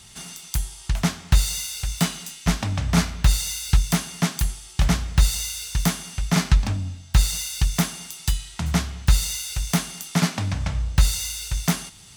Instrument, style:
drum kit, jazz